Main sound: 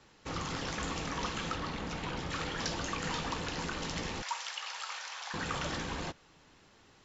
pump